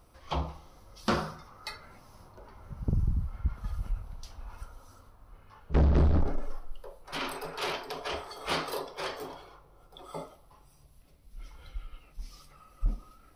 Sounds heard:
door open close, footsteps, keychain